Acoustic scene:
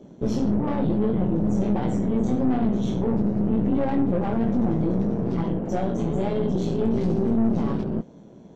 bus